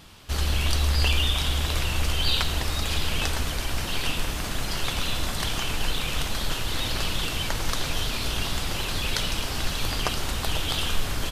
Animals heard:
Ovenbird, Red-eyed Vireo